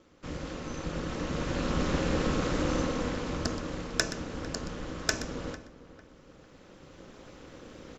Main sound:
valve